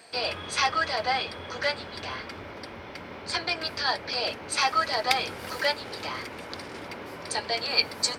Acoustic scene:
car